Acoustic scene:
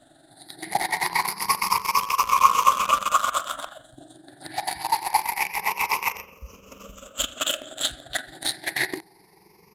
restroom